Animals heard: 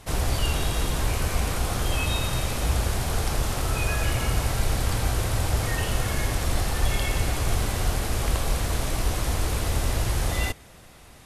Wood Thrush